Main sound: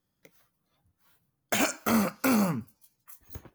throat clearing